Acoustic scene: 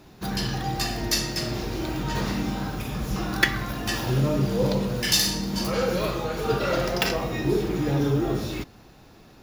restaurant